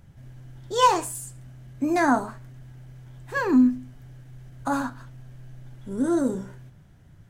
RPG sounds - a cute girl that may be part of your party.